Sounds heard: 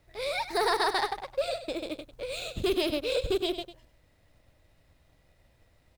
laughter, human voice